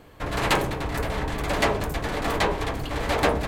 Water dripping on a tin roof, close perspective. Winter, Moscow. An entrance to old tenant building.
AKG c414b-xls-st and Sound Devices 722.